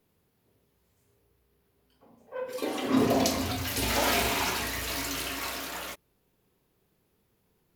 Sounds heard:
toilet flushing